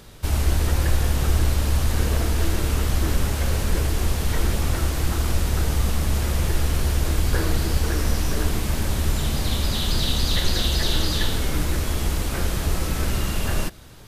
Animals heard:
Hermit Thrush, Northern Parula, Ovenbird, Red-winged Blackbird